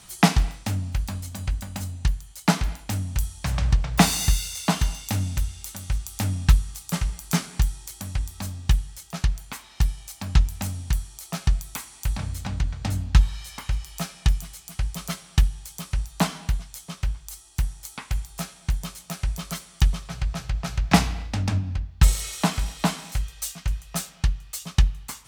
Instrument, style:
drum kit, afrocuban